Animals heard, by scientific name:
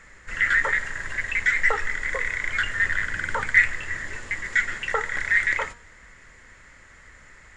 Boana bischoffi, Boana faber, Sphaenorhynchus surdus